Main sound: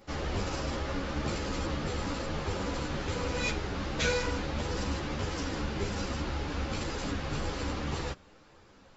slide rail